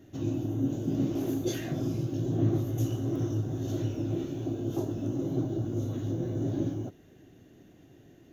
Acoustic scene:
subway